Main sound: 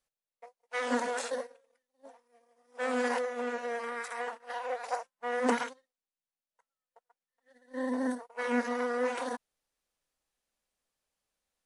insect buzz